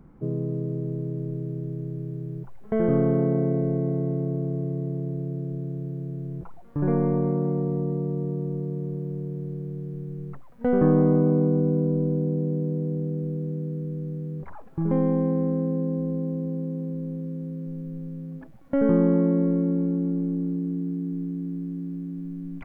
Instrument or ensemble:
electric guitar